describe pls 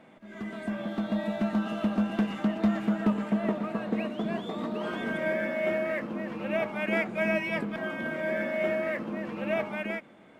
Sounds in the Zocalo (central city square) in Mexico City. 0.5" fade in and fade out, 10" sample.
field-recording, streetsound, mix